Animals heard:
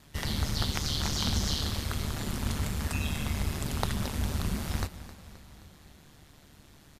Ovenbird, Wood Thrush